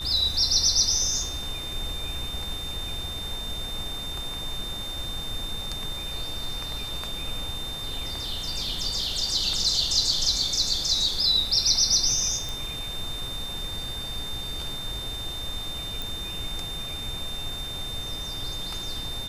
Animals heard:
American Robin, Black-throated Blue Warbler, Chestnut-sided Warbler, Mourning Warbler, Ovenbird, White-throated Sparrow